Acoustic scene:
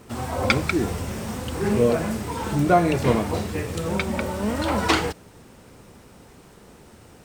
restaurant